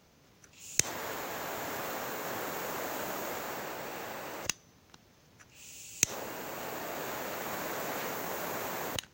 Small Blowtorch 2x 4sec